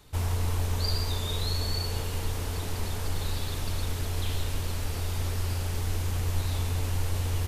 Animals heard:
Blue-headed Vireo, Eastern Wood pewee, Ovenbird